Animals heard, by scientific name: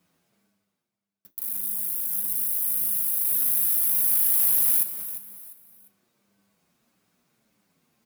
Orchelimum nigripes